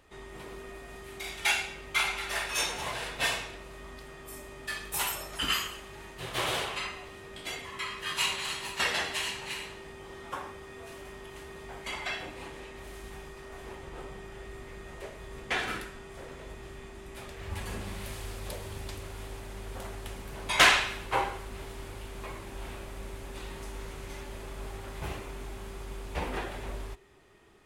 Ambient sound inside cafe kitchen
Soundscape recording from inside the kitchen of a cafe near the area of machinery, 13:00 to 14:00 h.